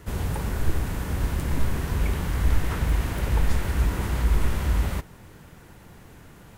after rain wet road car passby urban ext night
Night recording of a urban environment, right after some rain. Lots of wet.
car, exterior, night, road, urban, wet